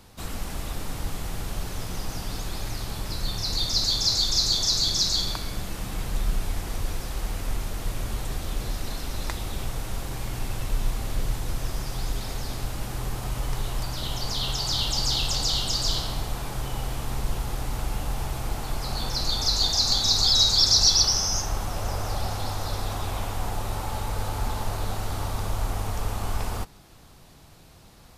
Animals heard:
Black-throated Blue Warbler, Chestnut-sided Warbler, Mourning Warbler, Ovenbird